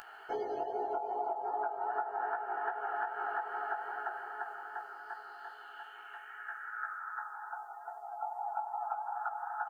I converted it to stereo by copying the mono channel, pasting it into a stereo channel then inverting the right channel to create a more realistic stereo sound. I applied an Ohm Boys LFO delay at 130 bpm if you want to use this strike in your tunes at 130 bpm. I also added a long high end reverb for extra spacey feel. Sounds great at the end of a break when a tune breaks down into mellowness.